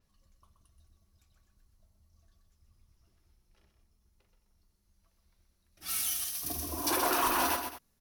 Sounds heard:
toilet flush, domestic sounds and home sounds